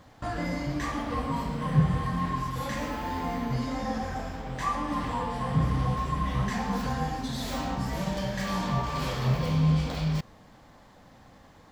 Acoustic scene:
cafe